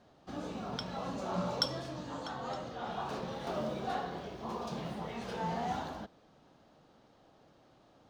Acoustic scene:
cafe